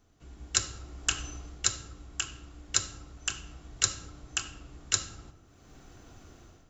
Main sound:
valve